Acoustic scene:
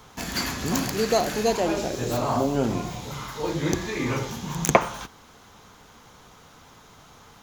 restaurant